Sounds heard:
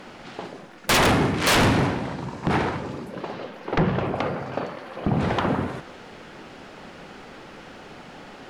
fireworks, explosion